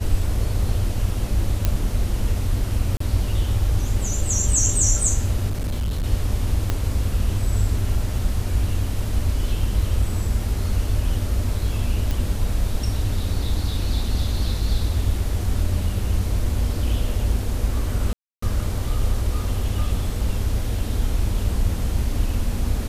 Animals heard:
American Crow, Black-and-white Warbler, Hermit Thrush, Ovenbird, Red-eyed Vireo